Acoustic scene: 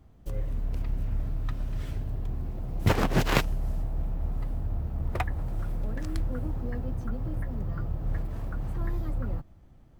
car